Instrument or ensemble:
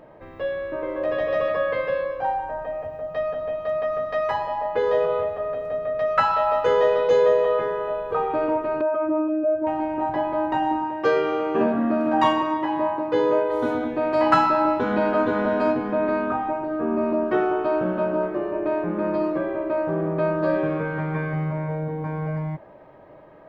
solo piano